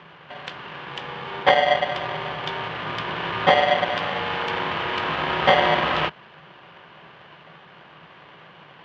This is a "recreation" of the sounds heard at the beginning of the "Alice in Wonderland" Superbowl TV spot. I used Jobro's Cinematica 7 in reverse and Timbre's Bass Drum and Discordant Bells. The ticking sound I made by tapping a pen. I recorded the full "ticking track" (up to :17 in the spot) but didn't have the string hits to make it sound good.
bass, drums